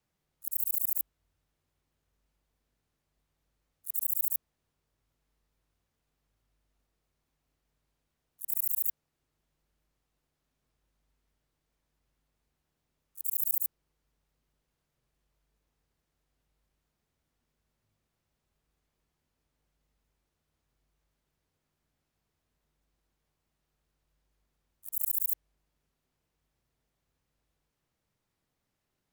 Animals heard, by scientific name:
Antaxius difformis